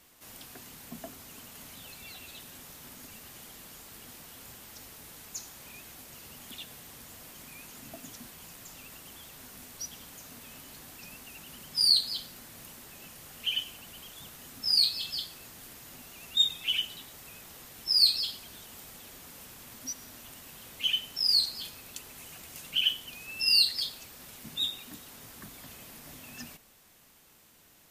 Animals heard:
Blue-naped Mousebird, Mocking Cliff-Chat, Red-backed Scrub-Robin, White-headed Buffalo-Weaver